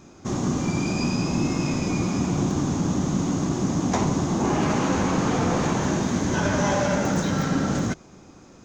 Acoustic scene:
subway